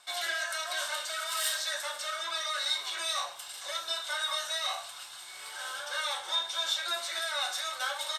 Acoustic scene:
crowded indoor